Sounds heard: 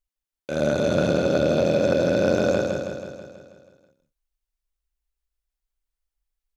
burping and eructation